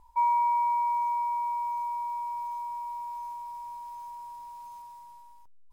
Sample of a saron key from an iron gamelan. Basic mic, some compression. The note is pelog 6, approximately a 'Bb'
saron, gamelan